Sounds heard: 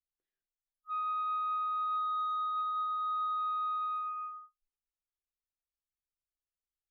wind instrument and woodwind instrument, musical instrument, music